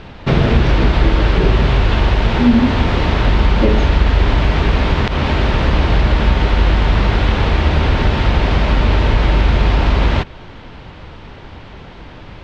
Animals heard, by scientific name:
Metaplastes ornatus